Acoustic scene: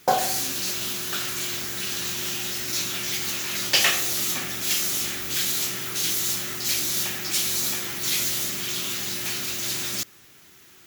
restroom